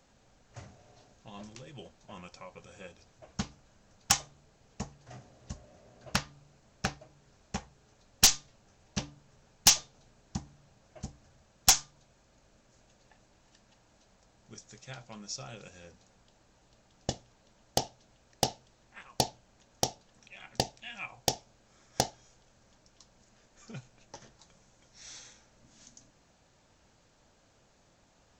2-liter Sprite bottle hitting the top and side of my head
Plastic 2-liter Sprite Bottle bonking my head in various places. Bottle cap is screwed on tightly and label is intact. Recorded indoors with my Sound Blaster Recon3Di internal microphone array via Audacity 2.0.6.
Audible narrations included between and as part of the following list of subclips.
0:00-0:12 - Bottom (harder end) of the bottle on the middle top of my head
0:12-0:27 - Bottom of the bottle against the side of my head above and behind my right ear
0:27-0:41 - Middle of the bottle (label) on the middle top of my head.
0:41-0:53 - Cap end against the middle top of my head.
2-liter, bonk, bottle, container, effect, hit, hollow, plastic, sprite, thud, thunk